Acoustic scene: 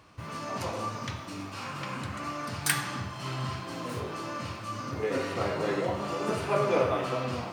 crowded indoor